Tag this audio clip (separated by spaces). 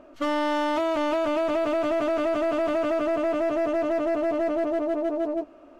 tenor-sax saxophone sampled-instruments vst